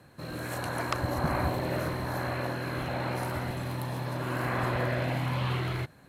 Audio taken from a video file I recorded on the set of a World War II film.